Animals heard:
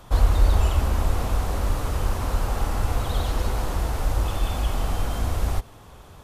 Black-capped Chickadee, Red-eyed Vireo